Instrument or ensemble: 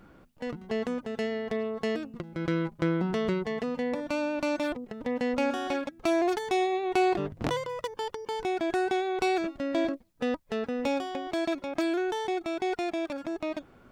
acoustic guitar